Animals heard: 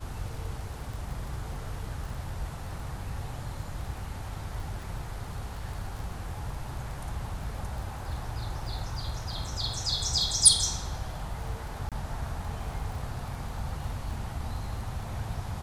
Ovenbird